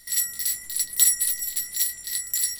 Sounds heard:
bell